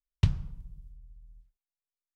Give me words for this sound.
Kick Of God Wet 008
set, kick, god, realistic, pack, kit, drum, drumset